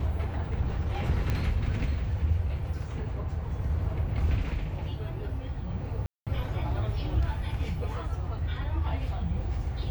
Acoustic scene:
bus